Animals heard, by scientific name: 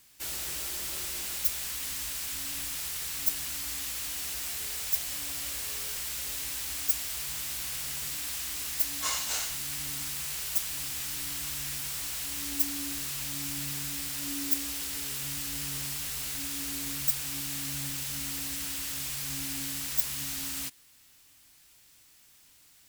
Yersinella raymondii